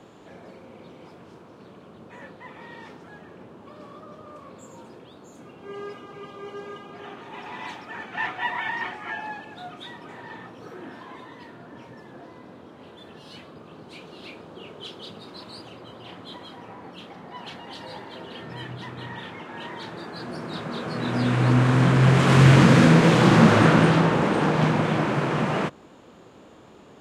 AMB S EAST LA MORNING 6
My wife and I just recently moved to East Los Angeles, and the sounds are new and wonderful. Lots of chickens, no more automatic sprinklers, and lots of early riser heading off to work. This is a stereo recording of the early morning in our new neighborhood.
Recorded with: Sound Devices 702T, Beyerdynamic MC 930 mics